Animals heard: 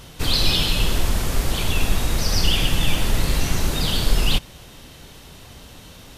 Red-eyed Vireo